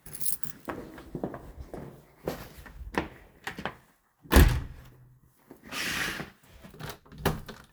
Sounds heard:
door open close, footsteps, keychain, window open close